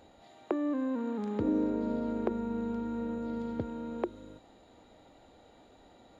Lo-fi Music Guitar (loop version)
Genre: Lo-Fi
Track: 56/100
Super relaxing lo-fi music.
guitar, loop, bass, background-music, relaxing, lo-fi, beat